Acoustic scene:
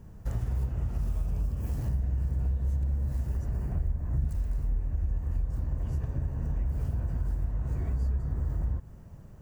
car